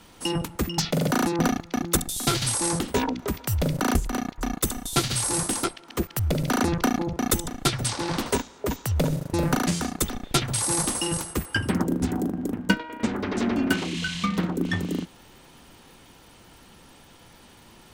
This loop has been created using the program Live included Ableton 5and krypt ensamble electronic sequencer drums plug in in the packet of reaktorelectronic instrument 2 xt